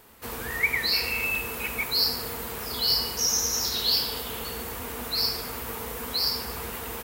A swarm of bees in a tree recorded near Rode, Somerset, UK in May 2017.
Somerset, birds, bees, England, spring, birdsong, swarm, UK, nature, field-recording, rural, ambience, insects, countryside